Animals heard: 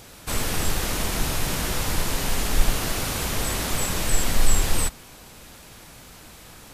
Golden-crowned Kinglet